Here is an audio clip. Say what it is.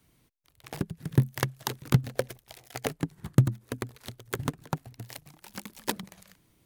el increible mundo celofan
close-up, breaking, plastic, celofan, cracking, cellophane, elastic